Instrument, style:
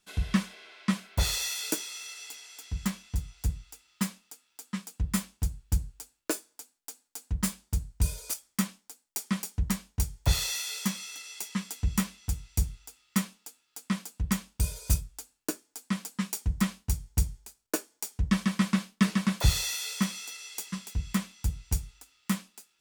drum kit, rock